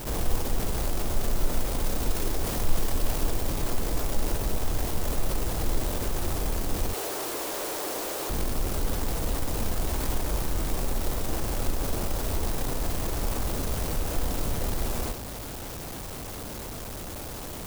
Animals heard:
Ovenbird